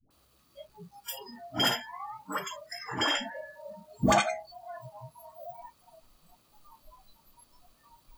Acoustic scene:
kitchen